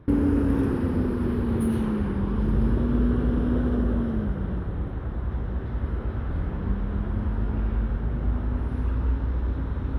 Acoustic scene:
street